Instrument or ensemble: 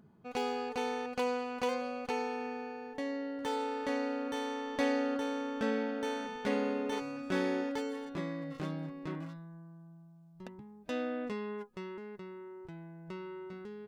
acoustic guitar